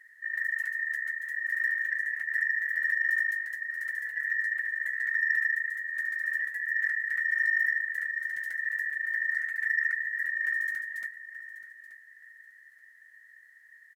Glitched Oscillations 4
Random rhythmic session of oscillations, screaming and sort of granular feel. Created with Clavia Nord Modular.
[internal filename] 2010 - Faust 3.
digital, electricity, electronic, error, experimental, glitch, granular, modular, noise